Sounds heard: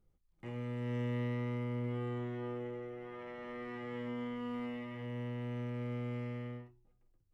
bowed string instrument, musical instrument, music